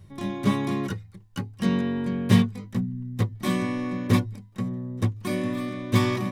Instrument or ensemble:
acoustic guitar